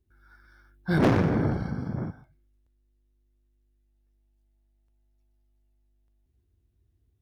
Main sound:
sigh